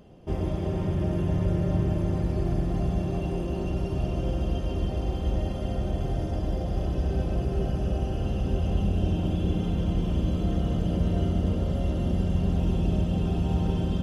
LAYERS 011 - The Gates of Heaven-119
LAYERS 011 - The Gates of Heaven is an extensive multisample package containing 128 samples. The numbers are equivalent to chromatic key assignment. This is my most extended multisample till today covering a complete MIDI keyboard (128 keys). The sound of The Gates of Heaven is already in the name: a long (exactly 4 minutes!) slowly evolving dreamy ambient drone pad with a lot of subtle movement and overtones suitable for lovely background atmospheres that can be played as a PAD sound in your favourite sampler. At the end of each sample the lower frequency range diminishes. Think Steve Roach or Vidna Obmana and you know what this multisample sounds like. It was created using NI Kontakt 4 within Cubase 5 and a lot of convolution (Voxengo's Pristine Space is my favourite) as well as some reverb from u-he: Uhbik-A. To maximise the sound excellent mastering plugins were used from Roger Nichols: Finis & D4. And above all: enjoy!